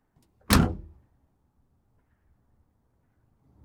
auto trunk close hard semi slam from outside
auto, close, ext, from, hard, outside, semi, slam, trunk